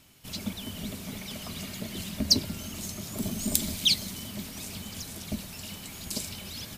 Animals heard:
Scarlet-chested Sunbird